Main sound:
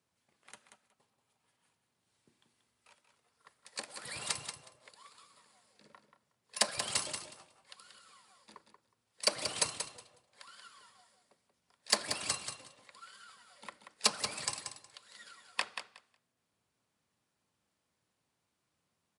lawn mower